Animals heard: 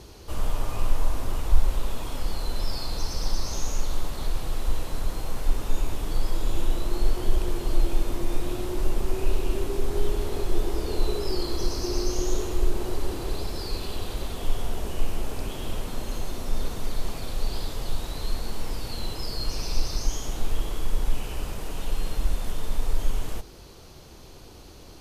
Black-capped Chickadee, Black-throated Blue Warbler, Eastern Wood pewee, Ovenbird, Scarlet Tanager